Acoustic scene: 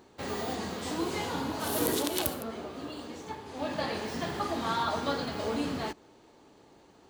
crowded indoor